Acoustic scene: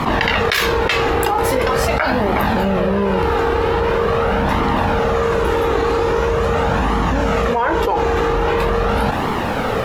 restaurant